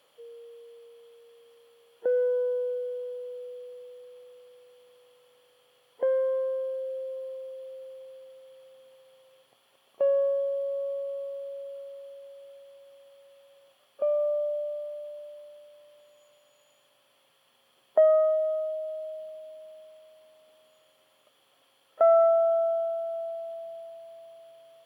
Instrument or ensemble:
electric guitar